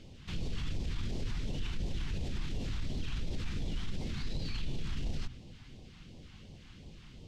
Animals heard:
Eastern Wood pewee, Red-eyed Vireo